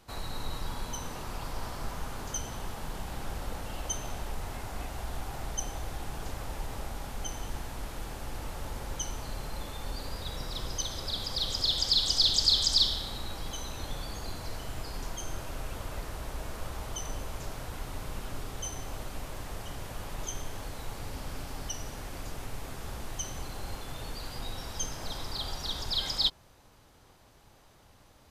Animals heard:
Ovenbird, Red-breasted Nuthatch, Rose-breasted Grosbeak, Winter Wren